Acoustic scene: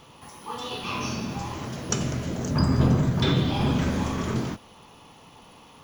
elevator